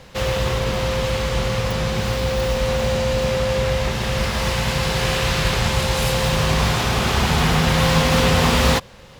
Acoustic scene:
elevator